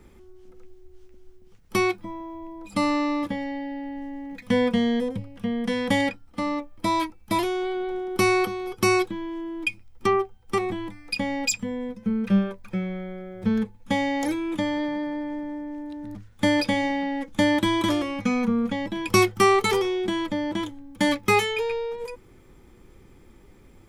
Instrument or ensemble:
acoustic guitar